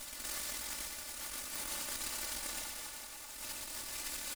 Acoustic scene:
kitchen